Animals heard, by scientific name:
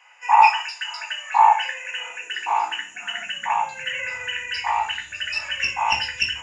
Dendropsophus minutus, Dendropsophus nanus, Leptodactylus podicipinus, Physalaemus albonotatus, Scinax fuscovarius